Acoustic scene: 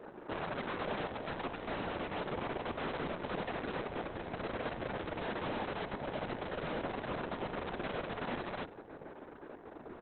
subway